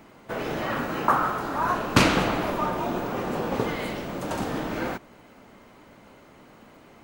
bowling alley small pin medium crowd2
bowling alley small pin medium crowd
crowd, bowling, small, alley, pin, medium